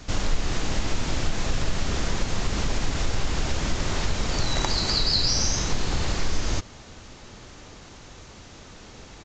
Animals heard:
Black-throated Blue Warbler